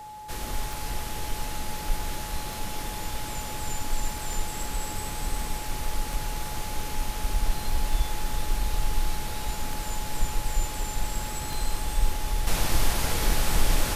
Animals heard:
Golden-crowned Kinglet, Mountain Chickadee